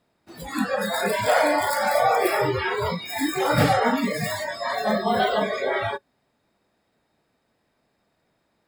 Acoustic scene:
crowded indoor